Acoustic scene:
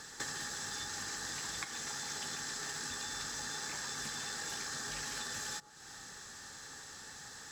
kitchen